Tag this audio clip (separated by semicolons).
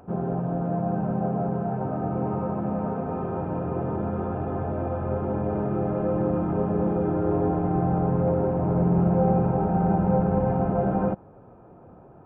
ambient; artificial; dreamy; drone; evolving; multisample; pad; smooth; soundscape